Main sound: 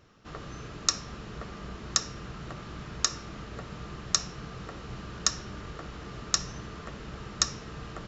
valve